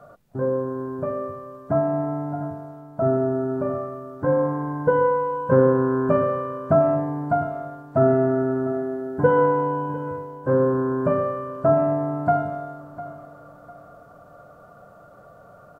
Sample song 6
A school project piano sample!
6, piano, sample, song